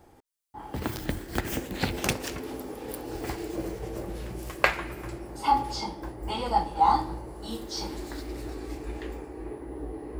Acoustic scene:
elevator